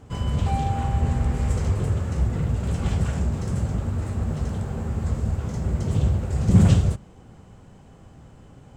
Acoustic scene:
bus